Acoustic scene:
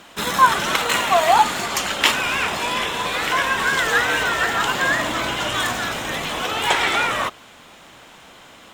park